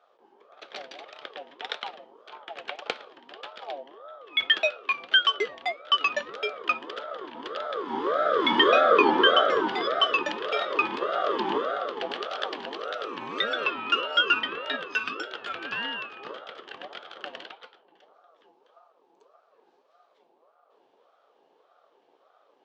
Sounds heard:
keyboard typing, phone ringing, vacuum cleaner